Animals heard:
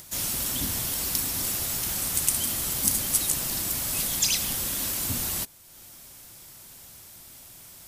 White-browed Sparrow-Weaver